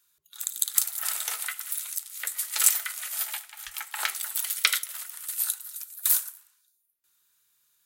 Jewelry moving sounds